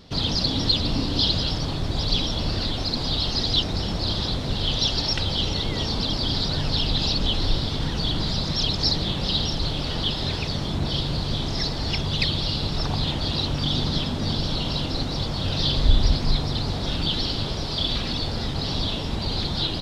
02.Sparrows-in-a-Barn
Recording of sparrows in and outside the barn. Seagulls, crows and pheasant in a background. Sound fades to the inside of the barn in the middle of the track and then fades out again to the a outside.
barn, birds, birdsong, field, field-recording, sparrow